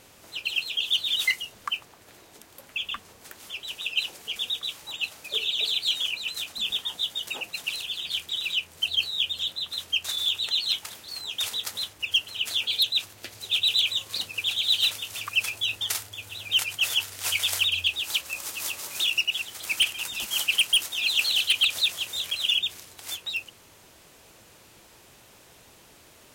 chicks in hen house low ceiling barn room crispy
room, low, ceiling, hen, chicks, house, barn